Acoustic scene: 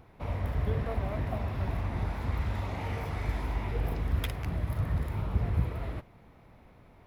residential area